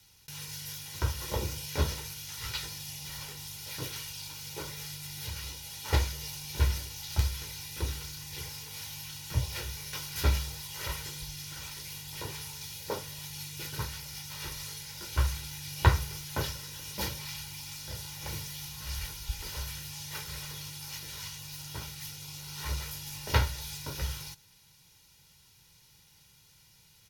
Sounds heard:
footsteps, running water